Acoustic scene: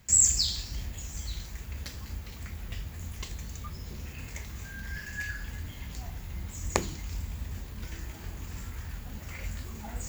park